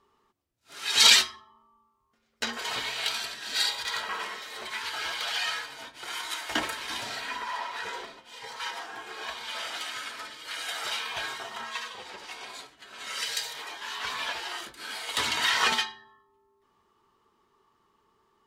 Scraping a metal dust pan on different objects. Mono recording from shotgun mic and solid state recorder.
metal, metal-scraping, pan, scraping